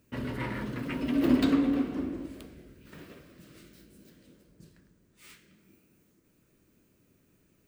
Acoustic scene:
elevator